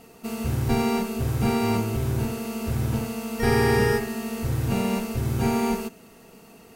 organ ic
Lo-fi recording with organ
noise, organ